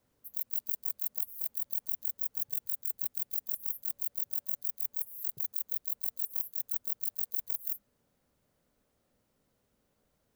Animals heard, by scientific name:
Metrioptera brachyptera